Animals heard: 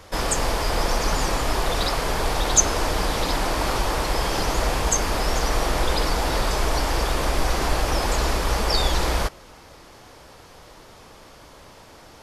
Rufous-capped Warbler